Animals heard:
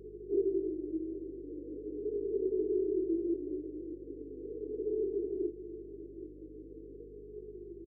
Golden-crowned Kinglet, Ovenbird